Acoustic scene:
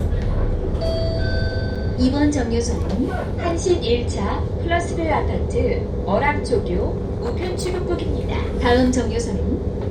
bus